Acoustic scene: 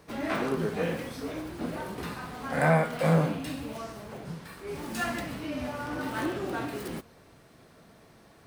crowded indoor